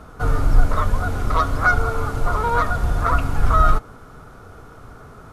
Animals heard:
Canada Goose